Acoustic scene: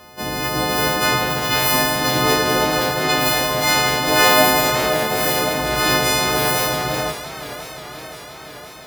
restaurant